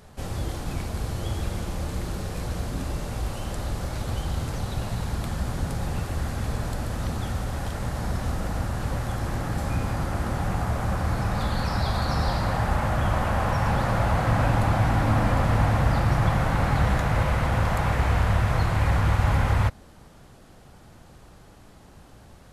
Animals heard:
Common Yellowthroat, Gray Catbird